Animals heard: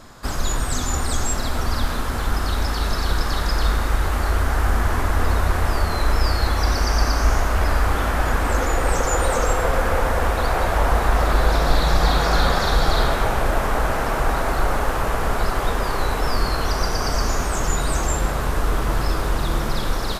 Black-throated Blue Warbler, Blackburnian Warbler, Ovenbird, Red-eyed Vireo